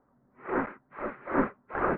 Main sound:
sniff